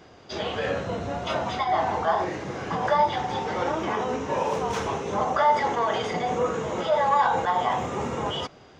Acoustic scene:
subway